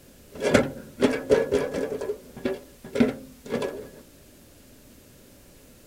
the sound of a cover on the end of a stove pipe as it is rattled by
wind (wind is not heard); not processed; recorded here in Halifax
field-recording, rattle, stove-pipe, wind